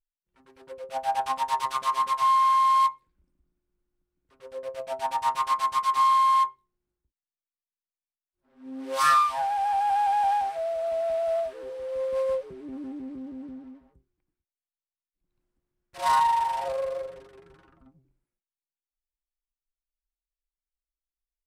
pvc fujara samples 2
Some more samples of PVC fujara flute in C.
ethnic-instruments, woodwind, overtones, overtone-flute, sample, fujara, pvc-fujara